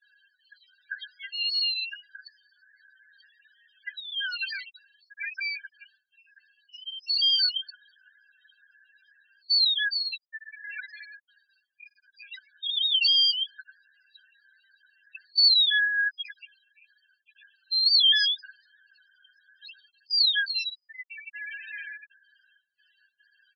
door residential front door squeaky open close loud creak kinda plastic
open, loud